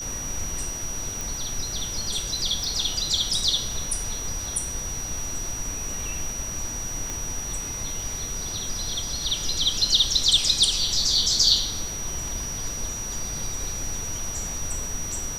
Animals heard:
Ovenbird, Unknown Mammal, Wood Thrush